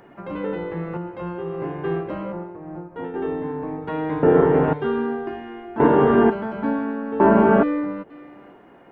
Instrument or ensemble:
solo piano